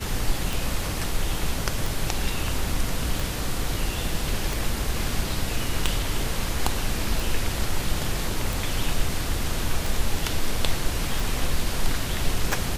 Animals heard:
Red-eyed Vireo